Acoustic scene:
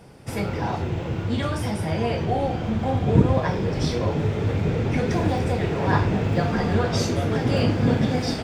subway